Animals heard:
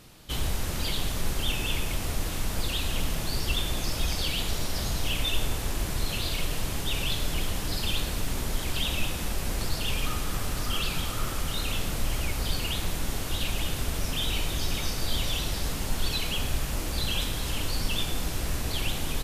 American Crow, Indigo Bunting, Red-eyed Vireo